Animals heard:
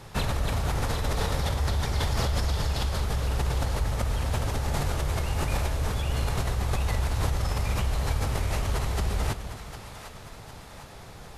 Gray Catbird, Northern Cardinal, Ovenbird